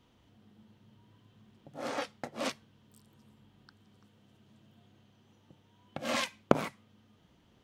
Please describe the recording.
cutting board 02
Scraping a large knife against a plastic cutting board (but it works as a wooden one as well). I recommend cutting the low end off
kitchen, salad